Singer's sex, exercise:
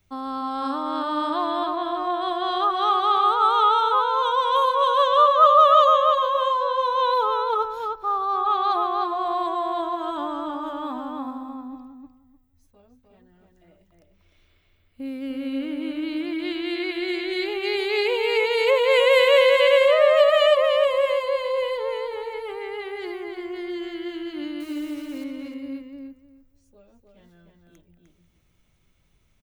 female, scales